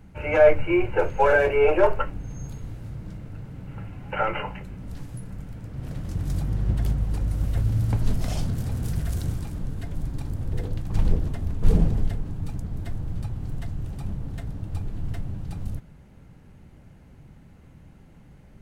The sound here is of a university shuttle service within its campus.
Door, Free, Ride, Road